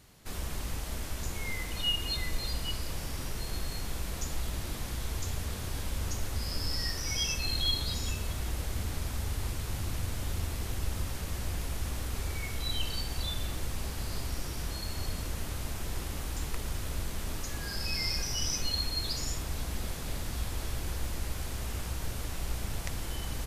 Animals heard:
Black-throated Green Warbler, Hermit Thrush, Ovenbird